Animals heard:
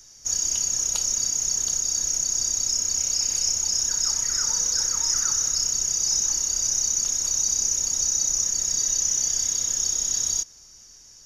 Amazonian Trogon, Buff-breasted Wren, Cobalt-winged Parakeet, Gray-fronted Dove, Striped Woodcreeper, Thrush-like Wren, unidentified bird